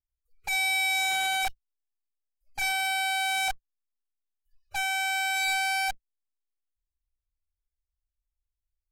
This was a home recording made with a rechargeable safety signal air horn. When the air supply in the canister is depleted, it is replenished by means of a small hand held pump.
siren, horn